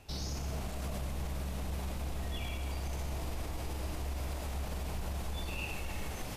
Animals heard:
Common Yellowthroat, Dark-eyed Junco, Wood Thrush